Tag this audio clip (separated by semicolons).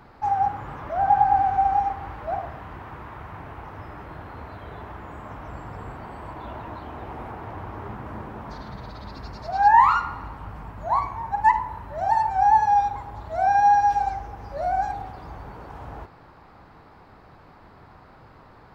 Gibbon; Monkey; Nature; Monkey-Call; White-Cheeked-Gibbon